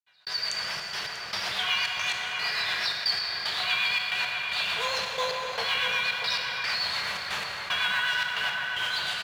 20070120.collared.dove.02
mid-side stereo recording of a couple of Collared doves resting on the plants at my balcony. You can hear the noise of their fluttering at the end when they got scared and left. Chruch bells, canaries, and city noise in background. Senn ME66+AKG CK94 > Shure FP24 > Edirol R09